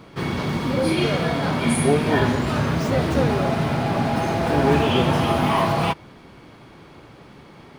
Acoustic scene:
subway station